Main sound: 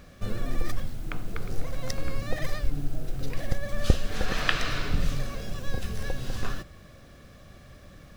mosquito